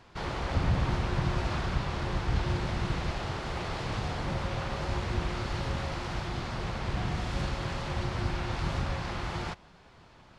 06.Mealt-Falls
Recording of the Mealt Falls (waterfall falling into the see from high cliffs on North Skye). Sound of the falls and sea underneath combined with haunting piping of wind entering the railing surrounding the viewpoint.